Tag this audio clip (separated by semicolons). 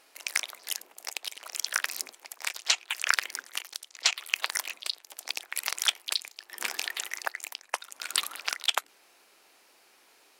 cannibal; crush; eating; haunted; creepy; flesh; food; zombie; eat; nasty; bite; horror; terror; sounddesign; meat; scary; chewing; monster; chew; dead; beast; creature; prey